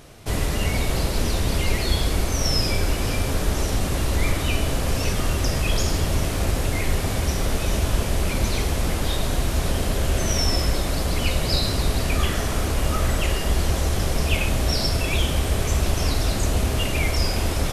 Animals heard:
Gray Catbird, Red-winged Blackbird